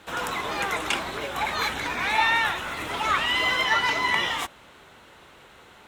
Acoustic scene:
park